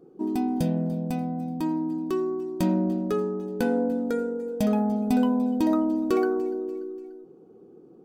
Pretty Pluck Sound
Made on FL5 back in 2005 for one of my first rap beats.. used a pluck instrument on FL5 to create this loop . Has a harmony on the second time around on a higher octave.
Beautiful, Emotion, Emotional, FL5, Fruity, Good, Hip, HipHop, Hop, Loops, Pluck, Pretty, Rap, Sound